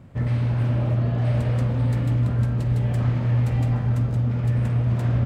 MM Project - 11 Zodi Fortune Telling Machine
Musée Mécanique recording project - 11 Zodi Fortune Telling Machine
1. set dial according to your birth sign
2. place hand on cabinet to establish mystic contact
3. insert coin into slot, watch Zodi type your personal horoscope
4. horoscope delivered at bottom right side of cabinet
coin-operated, Fishermans, spirit, telling, carnival, arcade, Musee-Mecanique, horoscope, mystic, old, psychic, mystical, field-recording, teller, royal, astrology, mechanical, machine, amusement, museum, vintage, typewriter, divination, predict, Zodi, type, future, Wharf, San-Francisco, fortune